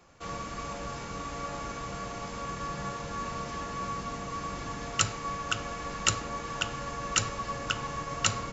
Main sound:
valve